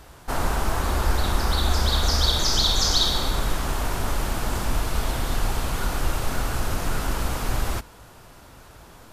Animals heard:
Ovenbird, Red-eyed Vireo